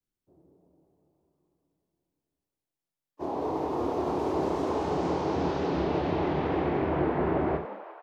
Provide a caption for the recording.
Bubbles to Noise #4
A transition from a "bubbly" sound to noise, with a big reverb. Created using Logic synth Hybrid Morph.
Bubbles, Electronic, Futuristic-Machines, Hybrid-Morph, Noise, Sci-fi, Space, Transition